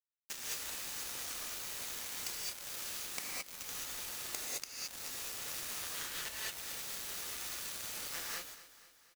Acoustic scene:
crowded indoor